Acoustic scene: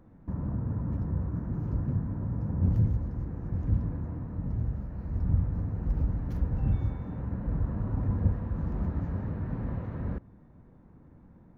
car